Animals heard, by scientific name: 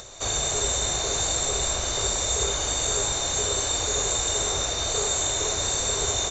Boana faber